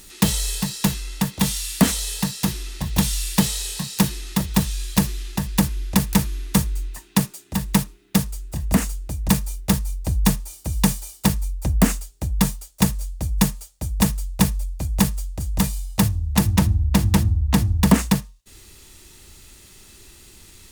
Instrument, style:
drum kit, jazz